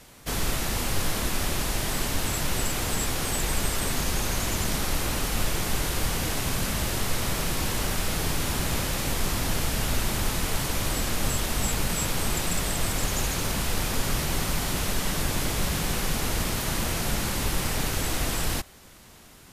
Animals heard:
Golden-crowned Kinglet